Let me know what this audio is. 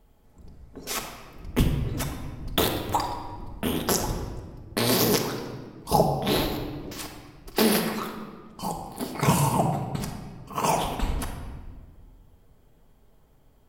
Icky Worm Slime Monster
Slime monster sounds. Made with my mouth.
Recorded with Zoom H2. Edited with Audacity.
alien, creature, drip, glibber, gooky, growl, liquid, monster, mouth, mucoid, mucus, roar, saliva, slime, slimy, slow, spit, suck, worm, worms